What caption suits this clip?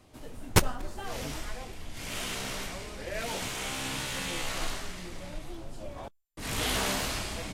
Recorded in Bangkok, Chiang Mai, KaPhangan, Thathon, Mae Salong ... with a microphone on minidisc
street, thailand, temples, machines